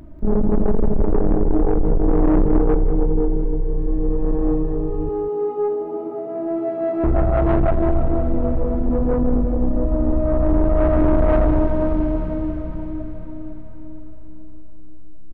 A tense combination of synthesised choral and orchestral sounds.